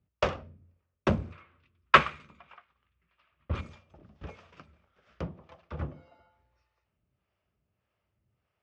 door wood hits impacts small break through clumsy metal thing fall